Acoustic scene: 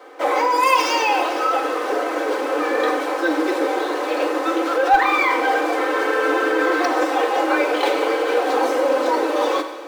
residential area